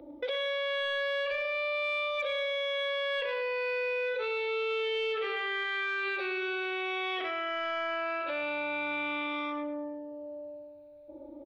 Violin - D major
Part of the Good-sounds dataset of monophonic instrumental sounds.
instrument::violin
note::D
good-sounds-id::6278
mode::major
Dmajor, good-sounds, neumann-U87, scale, violin